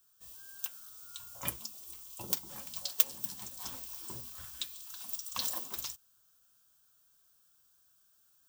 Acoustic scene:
kitchen